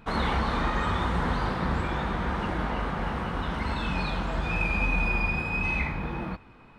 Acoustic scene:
street